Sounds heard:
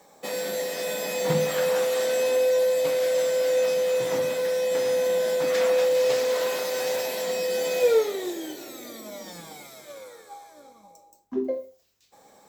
phone ringing, vacuum cleaner